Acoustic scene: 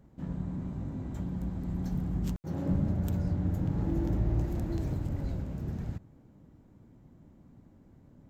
bus